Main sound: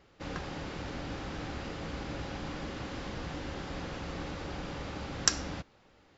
valve